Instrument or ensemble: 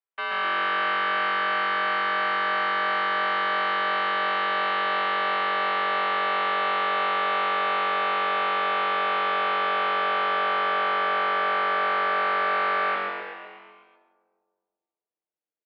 accordion